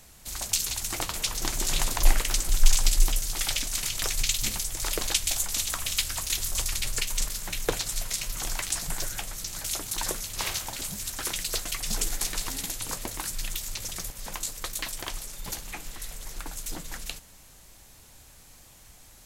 One minute of rain. In that time the intensity of the rain changed from moderate to sprinkle to moderate again. There are also some birds singing in the background. This is for an experiment showing the noise inherent in mics and preamps.
drips, gutter, rain, sprinkling